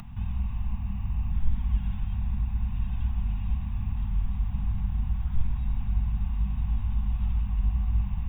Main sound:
mosquito